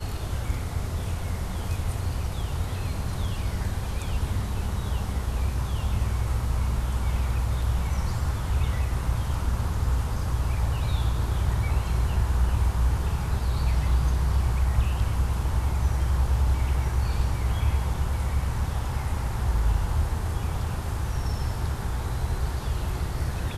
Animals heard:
Brown-headed Cowbird, Gray Catbird, Northern Cardinal